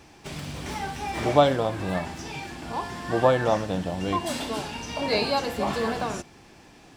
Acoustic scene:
restaurant